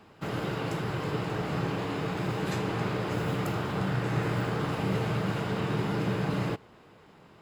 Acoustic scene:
elevator